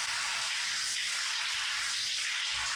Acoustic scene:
restroom